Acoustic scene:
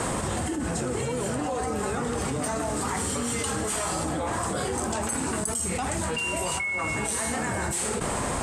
restaurant